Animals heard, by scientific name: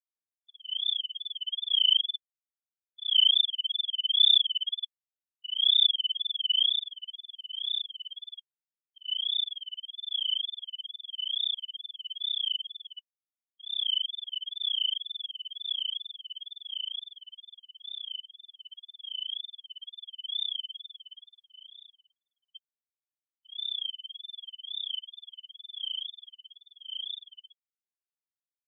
Teleogryllus mitratus